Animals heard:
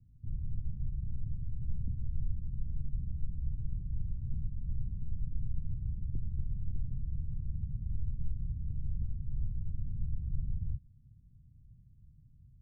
Ovenbird, Pine Warbler